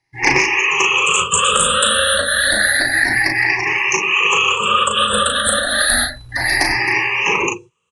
Me playing jingle bells with the cd drive on an old dell xps-400.
Lol actually its me just opening and closing the drive in rapid succession.
cd, computer, robot, motor, closing, drive, opening